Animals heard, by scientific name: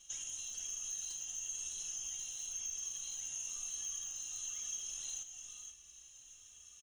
Leptodactylus fuscus